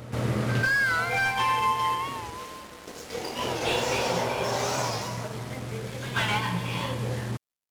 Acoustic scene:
elevator